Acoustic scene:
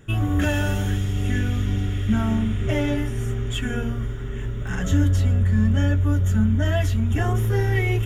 car